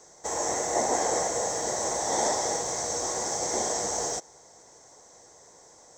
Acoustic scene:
subway